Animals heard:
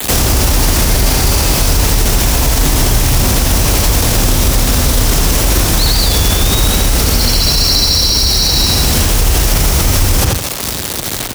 Eastern Wood pewee, Pine Warbler